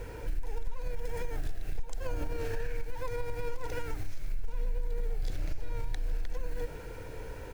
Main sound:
mosquito